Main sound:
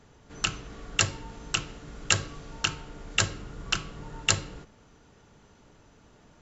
valve